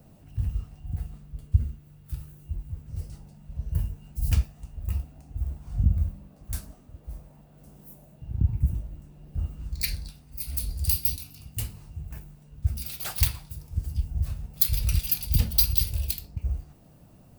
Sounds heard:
footsteps, keychain